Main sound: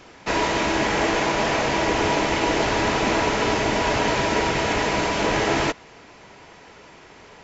fan